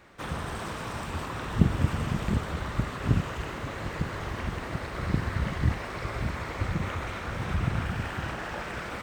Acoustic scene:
park